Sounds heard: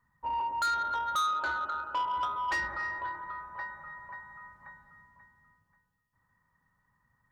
piano, keyboard (musical), musical instrument, music